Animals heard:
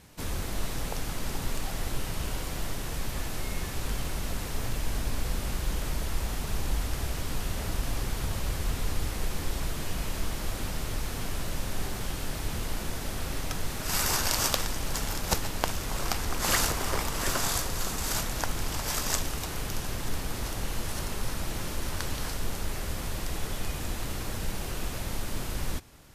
Hermit Thrush